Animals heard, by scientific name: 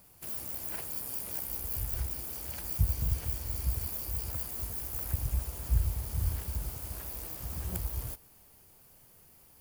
Gampsocleis glabra